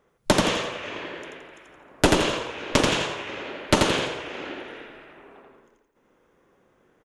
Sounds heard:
gunshot and gunfire, explosion